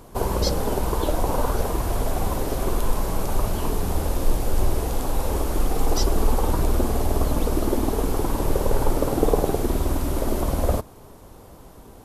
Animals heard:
Hawaii Amakihi